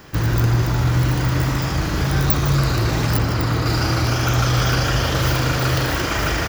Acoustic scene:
street